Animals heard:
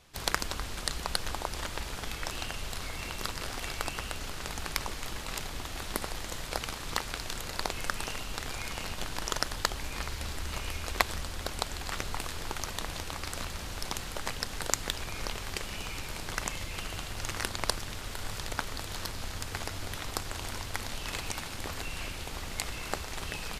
American Robin